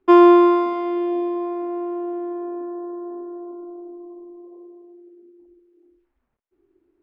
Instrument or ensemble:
harpsichord